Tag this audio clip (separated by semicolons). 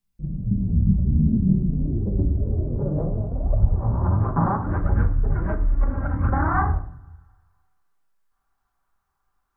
effect; experiment; film; fx; soundesing; suspense; tense; thrill; transformers